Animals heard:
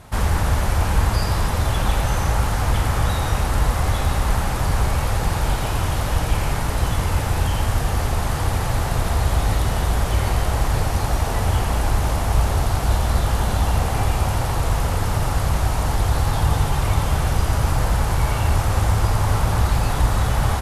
Gray Catbird